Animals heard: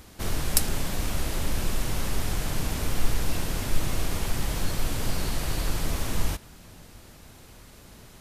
Black-throated Blue Warbler